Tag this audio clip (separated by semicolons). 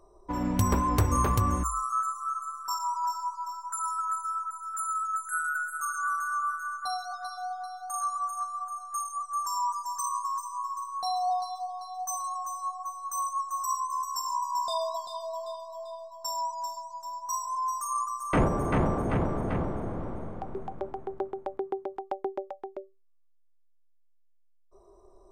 instrumental; loop